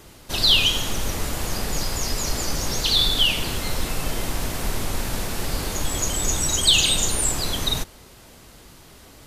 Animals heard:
Blackburnian Warbler, Blue-headed Vireo, Nashville Warbler, Winter Wren